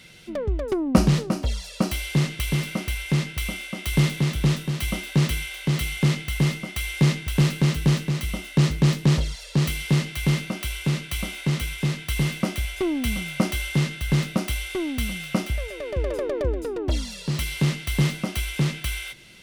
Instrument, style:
drum kit, afrocuban